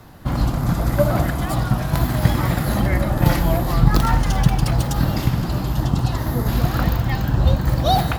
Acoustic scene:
park